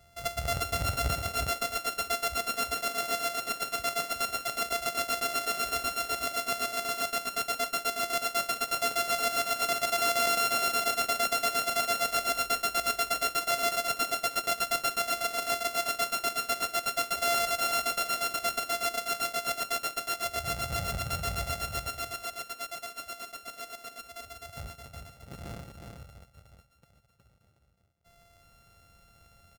Cricket Croatia
Cricket song recorded in Dalmatia, Croatia. Adriatic Sea.
THANK YOU!
Paypall:
adriatic, crickets, insects, nature, sea, summer